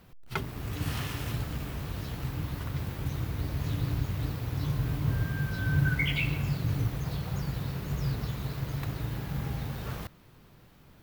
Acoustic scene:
park